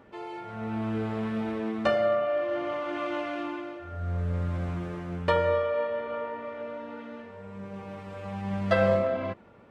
Put together a quick loop in Ableton Live. Goal was to create a loop that had only 2 instruments, had a warm feeling, and had heroic or memorial feel to it. I don't think I'm too happy with it, hope you'll find better use for it than I will..